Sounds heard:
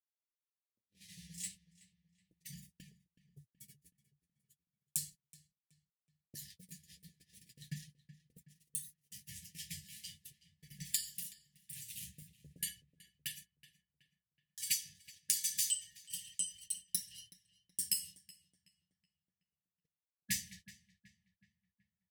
cutlery dishes, wardrobe drawer open close